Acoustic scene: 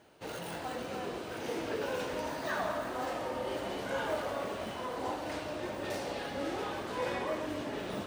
crowded indoor